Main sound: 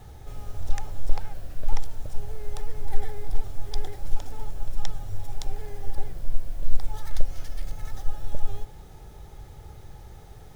mosquito